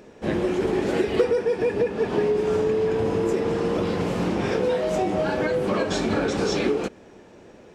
Barcelona's Subway train sounds.
It's part from any modern city. People talking while it's moved by the underground from one place to another. Noise from machines. Acoustic signals. Booting. Stopping. After opening doors, a drastic level difference, due to external noises coming from the stations, amplified by their architecture: closed and using stoned materials. Mechanical noises moving wagons. Mechanical voices through the speakers to site passengers. Suddenly, in a stop, a control of the tickets. Tickets are required to the passengers, and thanks are given to those that payed. They go down on the next station. Sounds keep going: passengers talking, wheels over the rails, taca-taca from the hard parts on the wagon... and, always, motor sounds, lots of them...
soundscape, barcelona, subway, train